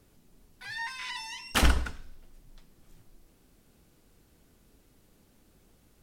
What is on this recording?
squeeky office door shuts
door, shuts